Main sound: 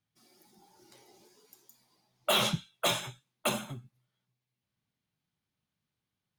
cough